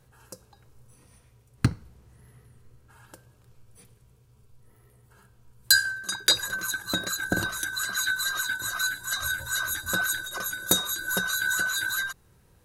Kitchen - coffee or tea being poured into mug and stirred
A beverage such as coffee or tea being poured into a mug and stirred with a spoon.
cup, foley, pour, tea